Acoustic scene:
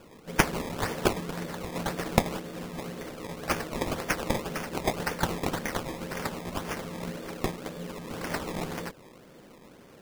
restroom